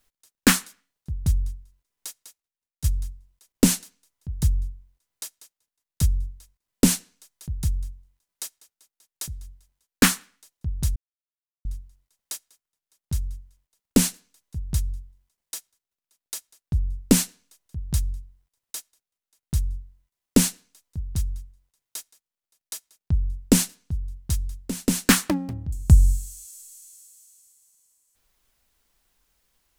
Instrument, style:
drum kit, rock